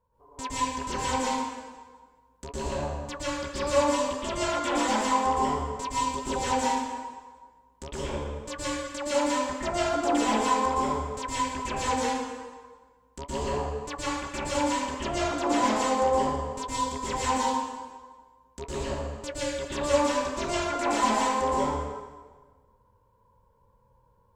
Funky loop bit